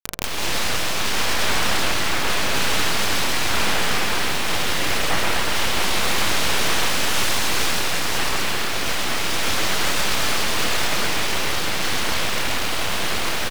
Binaural Waves splashes on rocks at Cap de l'Huerta, Spain
Recording made laying on the rocks, to get head quite close to the water.
This one is closer with more splashes
Recording equipment
Zoom H4n
Soundman OKM binaural mics.
splashes, sea, waves, binaural, nature, water